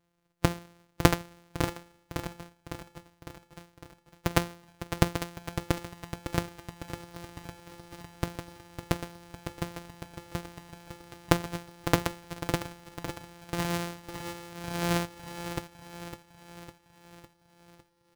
Recorded with polaroid cell phone E P4526
walking over a wood floor with my boots